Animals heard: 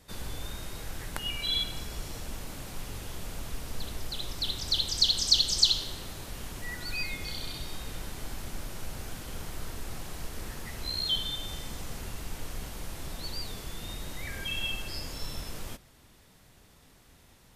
Eastern Wood pewee, Ovenbird, Wood Thrush